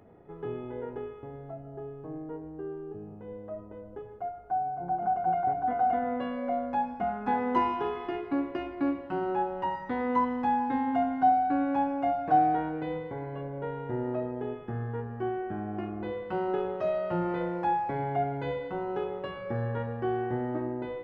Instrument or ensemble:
solo piano